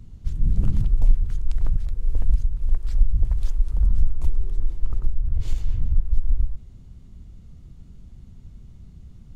Wind and Walking - Pants Rustling
Walking outside, you can hear the textile of pants.
fabric, foots, footsteps, jeans, outside, pants, run, running, rustle, rustling, scraping, textile, walk, walking